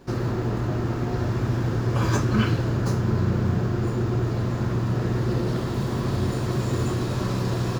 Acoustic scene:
bus